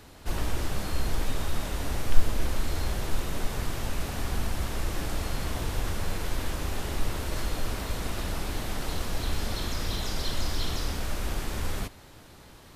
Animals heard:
Black-capped Chickadee, Ovenbird